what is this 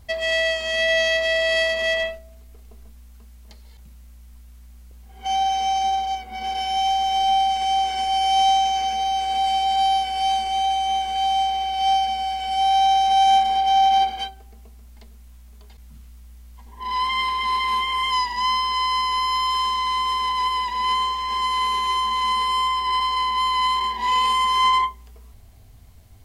viola multisample 1 CEG 4 octaves no EQ
i am playing on a viola softly on C E and G across 4 octaves without applying EQ recorded with a dynamic microphone in my room with a computer using my hands to play the instrument
bow, strings, viola